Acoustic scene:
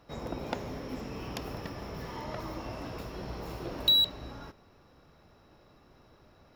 subway station